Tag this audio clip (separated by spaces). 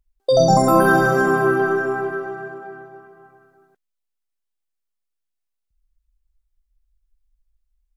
congratulations finish game happy video-game win yay